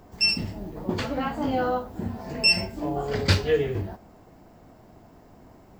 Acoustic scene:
crowded indoor